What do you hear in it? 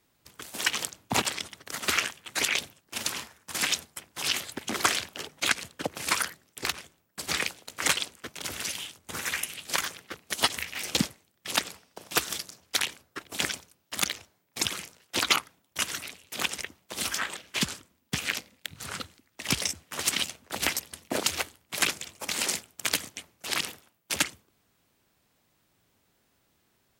footsteps-mud
field-recording, footsteps